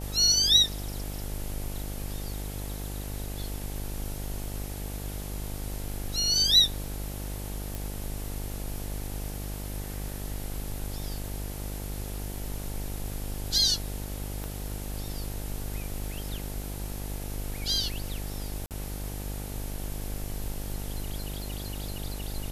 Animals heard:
Hawaii Amakihi, Hawaii Elepaio, Warbling White-eye